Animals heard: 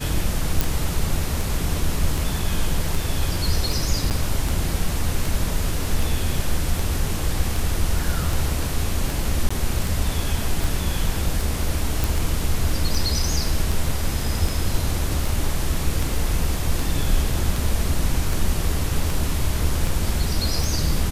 American Herring Gull, Black-throated Green Warbler, Blue Jay, Magnolia Warbler